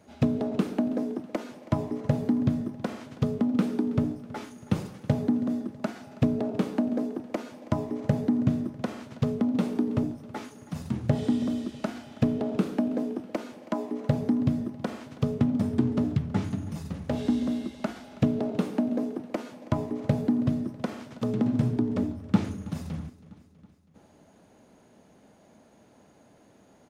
Midnight Drum 88bpm
Slow heavy rock drums 88bpm. good slow rock jams. Drums with add congos
88bpmm, congo, heavy, rock, Slow